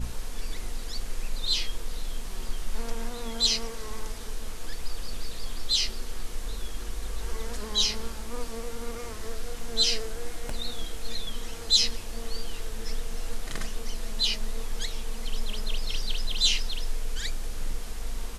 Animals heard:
Hawaii Amakihi